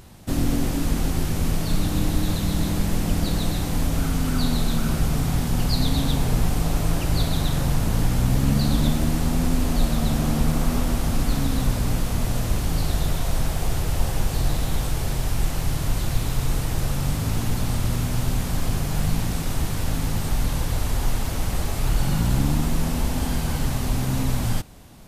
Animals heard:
American Goldfinch, Blue Jay